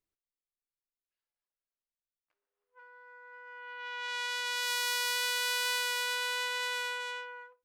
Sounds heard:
trumpet, brass instrument, musical instrument, music